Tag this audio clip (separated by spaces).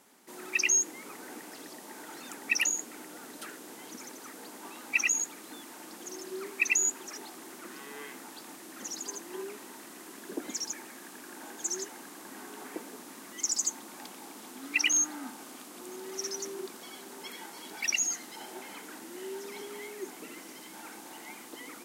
birds field-recording marsh nature stilts warblers